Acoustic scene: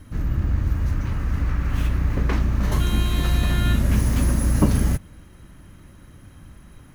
bus